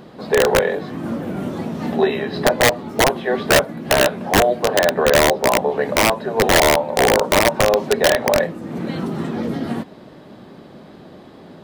Exiting the Statue of Liberty/Ellis Island Ferry
announcement, boat, conversation, disembark, ellis-island, english, exit, female, ferry, field-recording, male, people, speech, statue-of-liberty, talk, voice, voices